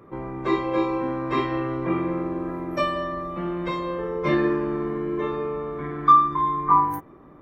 Piano Playing
This is a friend of mind playing the piano.
field-recording, music, piano